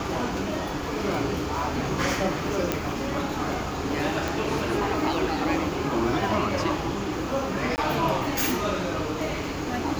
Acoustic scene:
restaurant